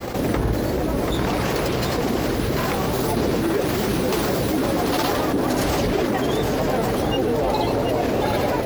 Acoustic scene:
crowded indoor